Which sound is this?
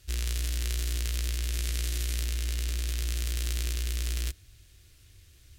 je shaver
Recording of shaving with an electric razor
motor, buzz, shaving